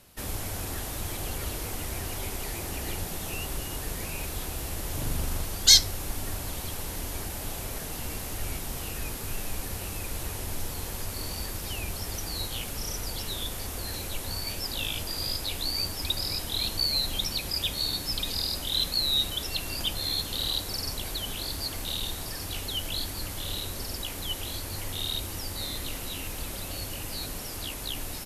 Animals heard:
Eurasian Skylark, Hawaii Amakihi, Red-billed Leiothrix